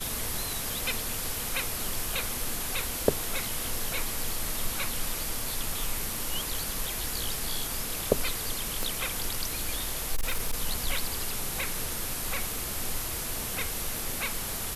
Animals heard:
Erckel's Francolin, Eurasian Skylark